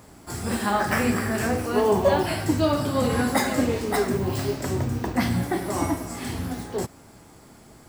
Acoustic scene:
cafe